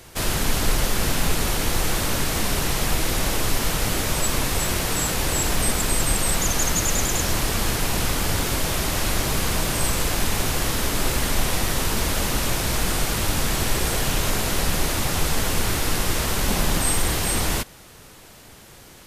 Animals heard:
Golden-crowned Kinglet